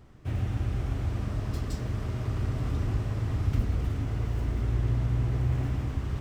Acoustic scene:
bus